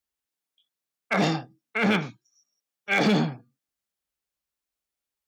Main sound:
throat clearing